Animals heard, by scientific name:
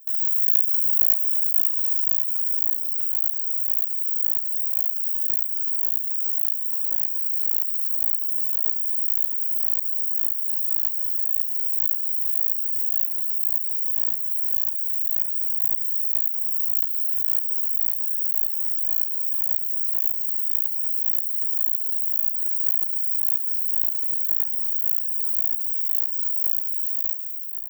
Metrioptera prenjica